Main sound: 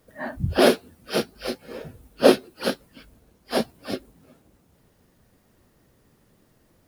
sniff